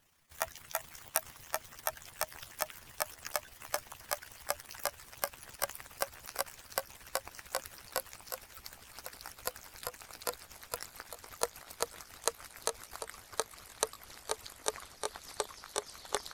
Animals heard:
Ovenbird